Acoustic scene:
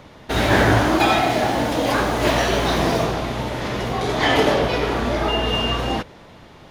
restaurant